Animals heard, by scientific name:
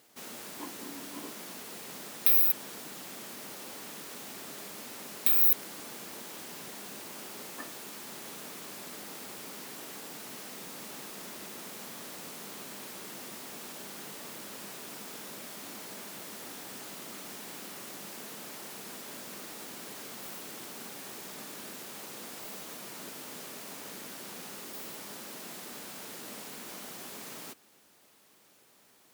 Isophya modestior